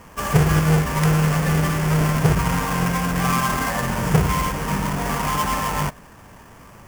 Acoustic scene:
cafe